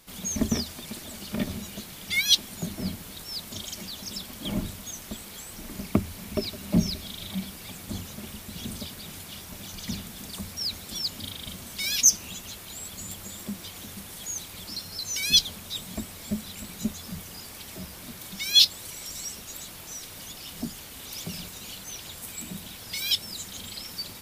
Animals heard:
Gray-backed Camaroptera, Rattling Cisticola